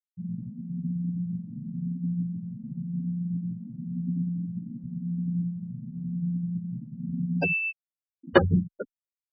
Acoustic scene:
kitchen